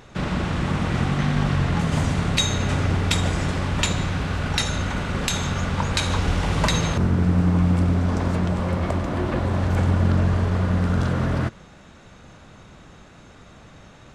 construction site 2
Many noises from the construction site.
machine, construction-site, work, machinery, ambient, noise, building, field-recording